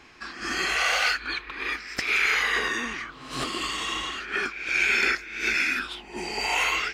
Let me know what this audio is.
Demon Ghost Speaking 1
Recording of me speaking gibberish that has been highly altered to sound like a demon "speaking".
demon, devil, evil, ghost, ghostly, gibberish, language, nightmare, paranormal, sinister, snarl, snarling, speak, speaking, spectre, words